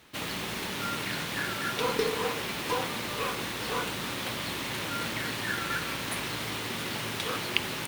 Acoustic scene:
park